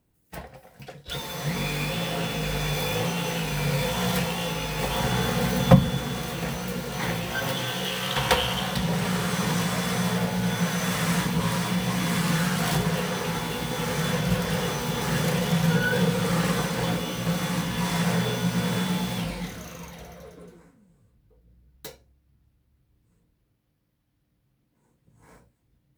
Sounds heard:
light switch, vacuum cleaner